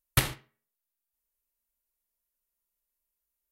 Rock Jump
Recorded and edited in Reason 7, using an impact of stomping on the floor. Recorded with Sterling Audio SP50.